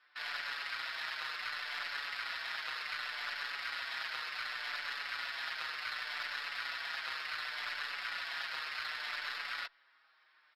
Static noise sound effect.
Noise, Sizzle